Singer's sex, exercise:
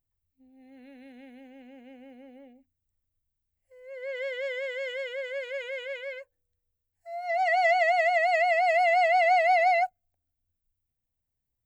female, long tones